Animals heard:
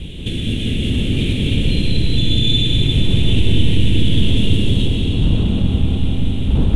Black-capped Chickadee